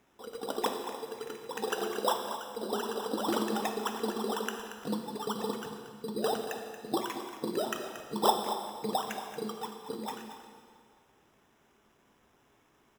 Water Bubbles 03
bubbles, splashing, straw